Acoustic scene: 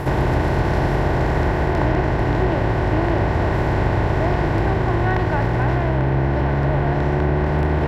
residential area